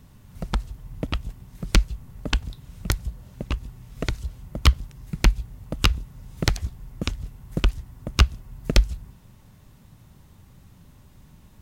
walking footsteps flat shoes tile floor 3
A woman walking in flat shoes (flats) on tile floor. Made with my hands inside shoes in my basement.
female, flat, flats, floor, footsteps, shoes, tile, walking